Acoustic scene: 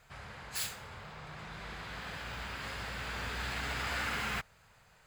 street